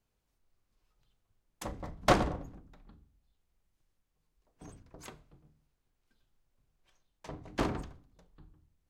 wood shutter inner door with antique handle lock open close shut hit frame rattle and handle turn squeaks end various on offmic int perspective
wood, close, antique, shutter, lock, handle, door, squeak, open